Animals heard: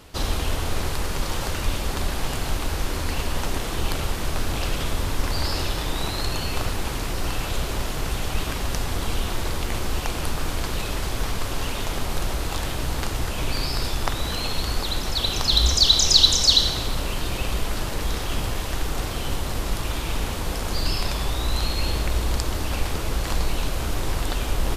Eastern Wood pewee, Ovenbird, Red-eyed Vireo